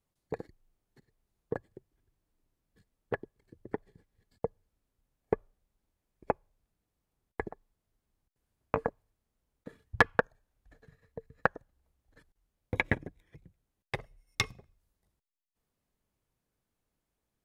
sonidos madera
close-up, friction, golpe, hit, madera, tap, wood, wooden